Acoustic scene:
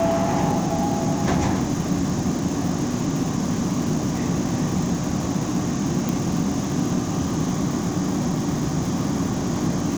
subway